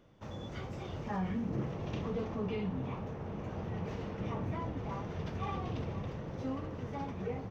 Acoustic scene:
bus